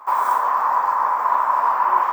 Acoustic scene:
residential area